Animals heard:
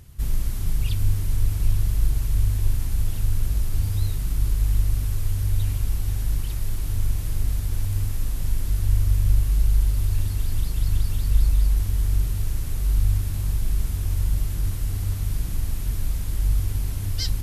Hawaii Amakihi, House Finch